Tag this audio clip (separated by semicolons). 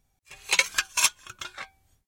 glass; noisy; plate; scrape